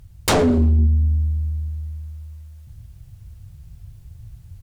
Yamaha Beech Custom Tom Low
Hard stick hit on Yamaha Beech Custom drum kit tom